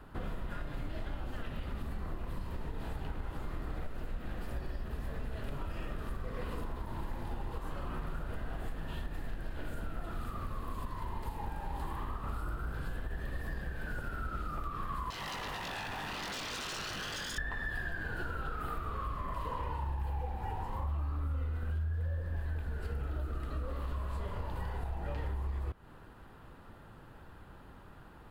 LA Hollywood 3 03.12.2006 snip2
Recorded in Los Angeles on Hollywood Boulevard Dez. 2006